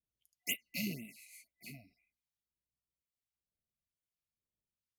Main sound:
throat clearing